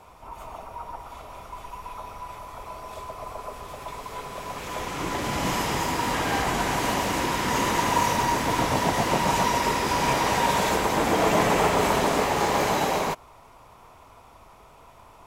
Metro passes 090407T2145
The Metro passes going from Gubbängen to Tallkrogen. The recording was made 7 April 2009 at 21:45 with a Zoom H2.
metro, stockholm, train